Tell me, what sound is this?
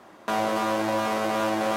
laser active small
Small laser shot loop